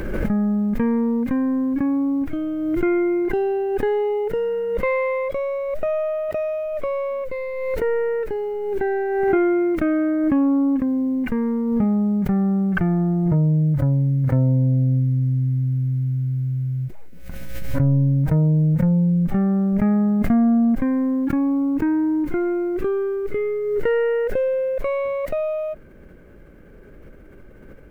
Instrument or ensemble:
electric guitar